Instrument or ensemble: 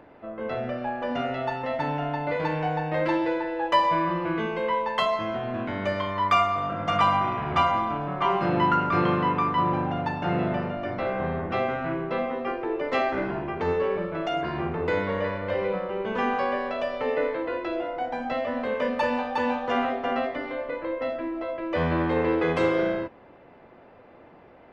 solo piano